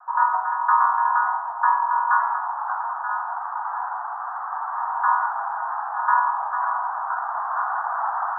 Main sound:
wind